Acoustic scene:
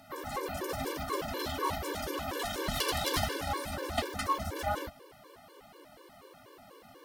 bus